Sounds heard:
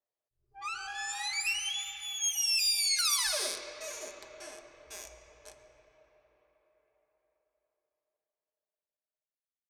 door, domestic sounds and home sounds